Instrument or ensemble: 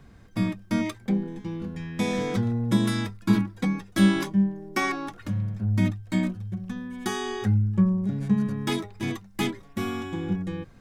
acoustic guitar